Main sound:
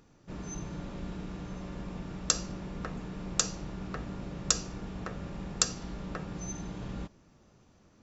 valve